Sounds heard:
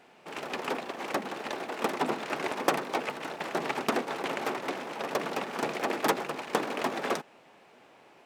rain, water